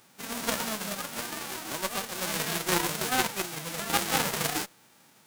market ext mono Palestine children teenagers arabic voices sandy steps market activity1 busy Gaza 2016
arabic, children, ext, market, Palestine, sandy, steps, teenagers